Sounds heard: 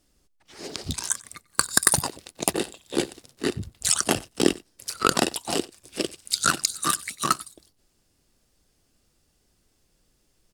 chewing and mastication